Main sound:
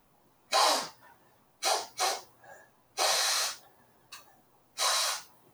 sniff